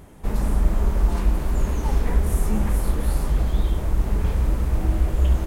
A summer day on my balcony with my neighbor singing some tunes in the background. Recorded in Munich 2013 using Roland R-05